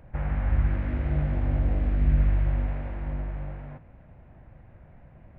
Cinematic Dramatic Buildup
Album: Cinematic sounds
build-up, film, haunted, horror, movie, phantom, scary, suspense, thriller